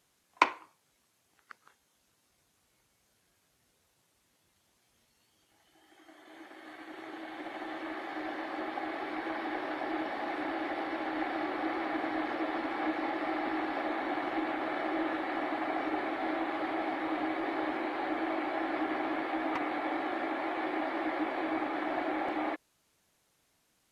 Teapot boiling 2 record20151219011512
sounds of teapot. Recorded with Jiayu G4 for my film school projects. Location - Russia.